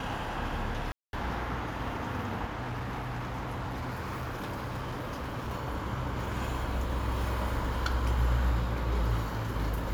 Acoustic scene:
residential area